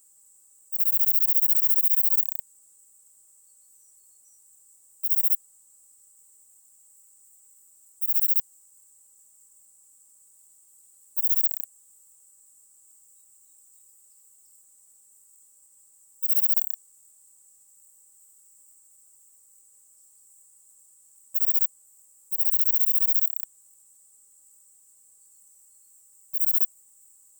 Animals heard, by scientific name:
Platycleis affinis